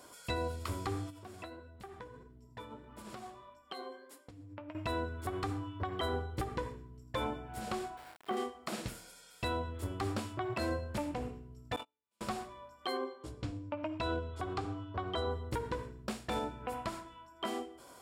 Relaxed walk along the beach.
The hammock in the shade is already in sight.
You can do whatever you want with this snippet.
Although I'm always interested in hearing new projects using this sample!